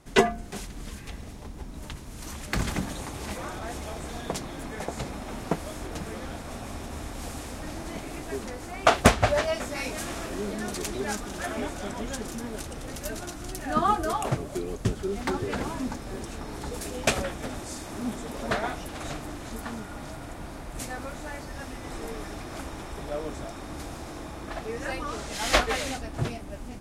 20100129.train.car.inside
ambiance inside train car, few minutes before departure. Doors opening and closing, voices speaking in Spanish. Recorded at Santa Justa Station, Seville, Spain. Olympus LS10 internal mics
railway, train